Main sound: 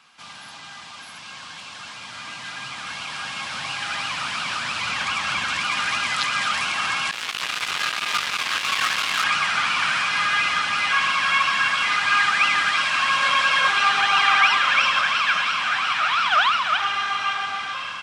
siren